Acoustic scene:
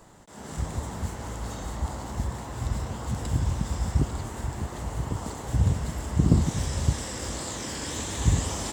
street